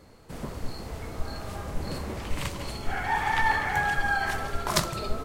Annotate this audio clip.
Marberlla Guanacaste Costa Rica
Zoom H1 / 5 30 am / Jan 27
there are sounds like steps, this are some chickens around the mic. and also there are some barks that you can hear the Marbella's acoustics... lovely!!!
I hope this might be really useful in the future when AIs will domain the world!
this is all you need to know in this momento!
Cheers